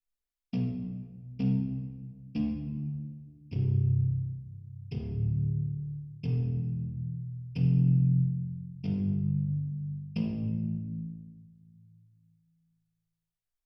Bass Notes(Raspier) 003
This sample was made in Ableton 7, using Raspier V1.0 a bassguitar VST plugin, further processed through a bassguitar amp simulator (from the Revalver MkIII VST plugin).Raspier is a free VST plugin. I tried it out but could never get a convincing acoustic or electric guitar sound out of it. SO I lost interest and there it lingered for many months on my VST directory.More recently I found it again on the internet, but on reading the text on the webpage, it was described as a bassguitar. I remembered I accidentally had got some nice bass sounds out of it when I first tried it so I gave it another go.The results are in this sample pack, and I think they are quite good.For best results you want to put it through a Bassguitar Amp + cabinet simulator.
electric, dry, bass, bassguitar